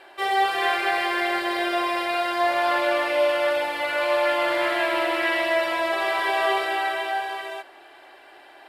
FORF Main Theme Strings 02
movie, soundtrack, cinematic, orchestral, epic, strings, trailer